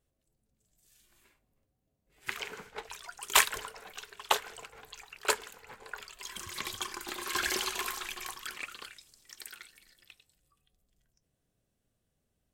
dipping a rag
housework, house